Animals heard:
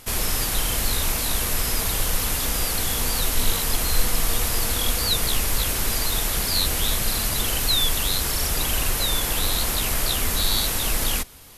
Eurasian Skylark